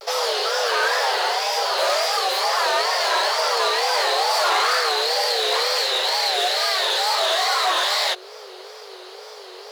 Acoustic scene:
cafe